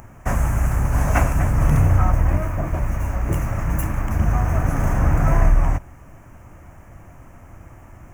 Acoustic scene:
bus